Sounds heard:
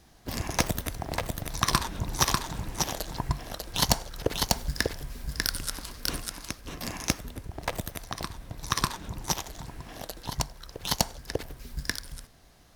chewing and mastication